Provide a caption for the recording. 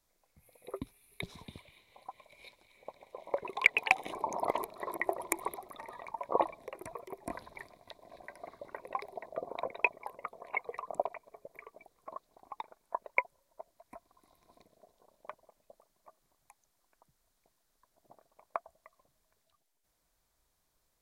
A hydrophone recording of a stick being poked into the mud at the bottom of a pond to release some of the methane trapped within.Piezo hydrophone > Shure FP 24 > Sony PCM M10